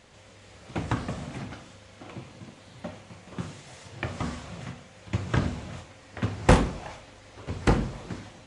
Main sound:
vacuum cleaner